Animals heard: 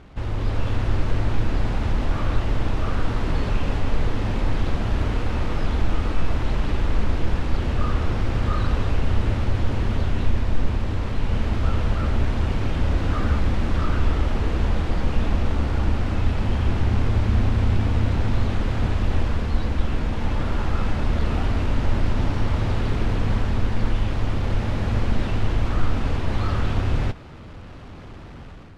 American Crow, Red-eyed Vireo